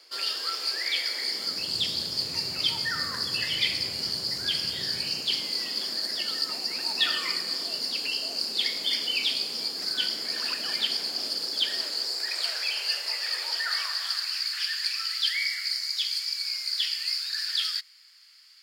140927 jungle nature ambience.Chiangmai Thailand. Cicades. Birds(XY.SD664+CS3e)
nature, thailand, field-recording